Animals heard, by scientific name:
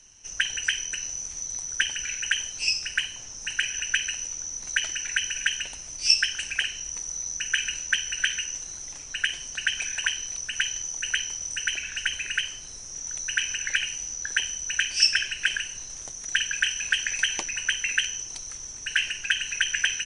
Dendropsophus minutus, Leptodactylus podicipinus